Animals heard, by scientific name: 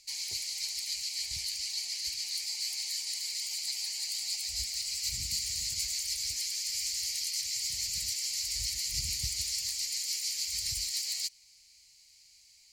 Cicada orni